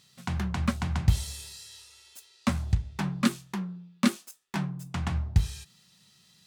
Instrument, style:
drum kit, rock